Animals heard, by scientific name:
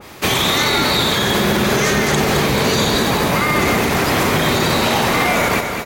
Yoyetta celis